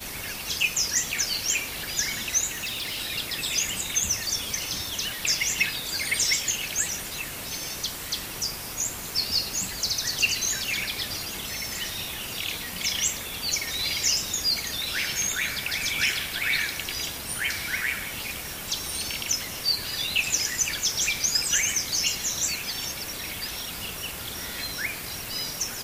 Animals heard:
Amethyst Sunbird, Slate-colored Boubou